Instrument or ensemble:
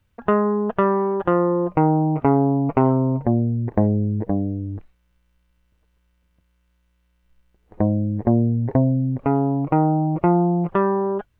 electric guitar